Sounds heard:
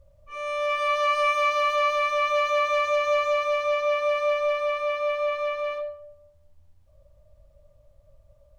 bowed string instrument, musical instrument, music